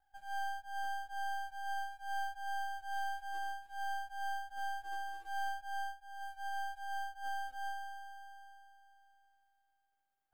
Ringing sound from crystal glass. Tune: G
Crystal wineglass filled a bit with water. Moving the finger around the top for making the special noice. Use a ZOOM H1 for recording.
sampler, abstract, fieldrecording